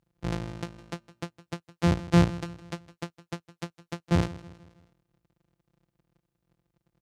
Drumloop Jungle or not to jungle - 2 bar - 100 BPM (swing)
Jungle thought without "the thing", for a break or something
Made with Hammerhead Rythm Station
drum-loop, break